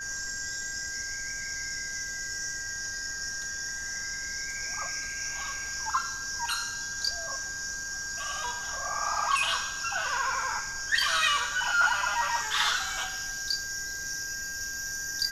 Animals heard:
Black-faced Antthrush, Mealy Parrot, Plumbeous Antbird, Rufous-fronted Antthrush